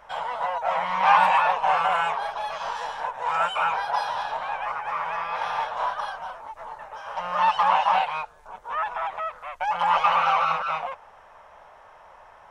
Geese Horde Honk
Big geese horde screaming, exterior, recorded at Kuhhorst, Germany, with a Senheiser shotgun mic (sorry, didn't take a look at the model) and an H4N Zoom recorder.
rural, farm, violent, crayz, countryside, geese, goose